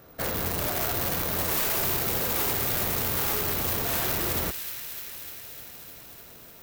Sound from subway escalator in Five Points MARTA station, Atlanta, GA, USA. Recorded on November 24, 2016 with a Zoom H1 Handy Recorder.